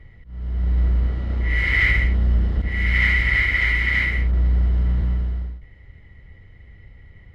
wind combined
The simulated stinging sound of a bitter wind as it blows across your brow on a winter morning, combined with a thematic backdrop loop.
white-noise, wind